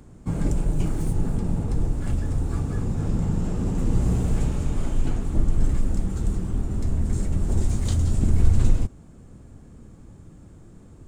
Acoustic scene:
bus